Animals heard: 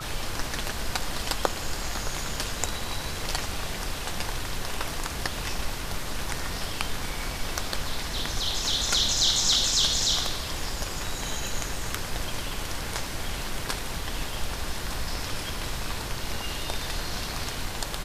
Golden-crowned Kinglet, Hermit Thrush, Ovenbird